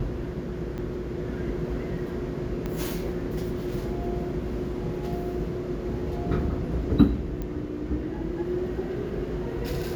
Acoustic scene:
subway